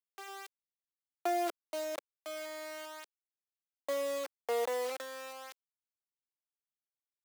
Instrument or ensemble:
acoustic guitar